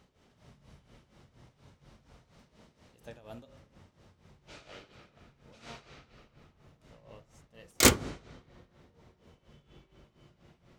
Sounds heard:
motor vehicle (road), vehicle